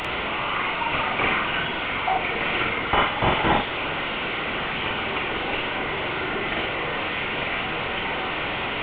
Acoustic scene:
kitchen